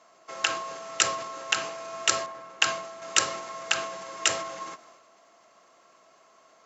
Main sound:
valve